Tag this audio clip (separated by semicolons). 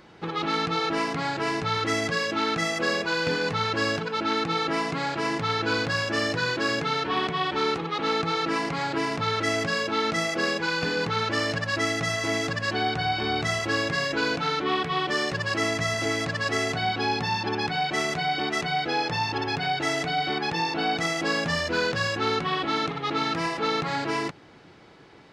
Accordina; Accordion-VST; Concertina; Pianica; Piano-Accordion